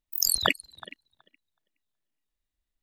Hello world chirp!
A home-made chirp, just to say hello.
soundeffect, digital, laser, chirp, electronic, experimental, sci-fi